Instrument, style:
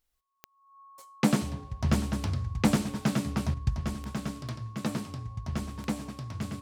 drum kit, rock